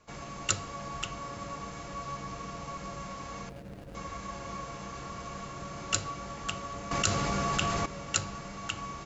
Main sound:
valve